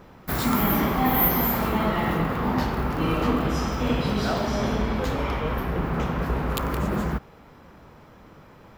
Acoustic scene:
subway station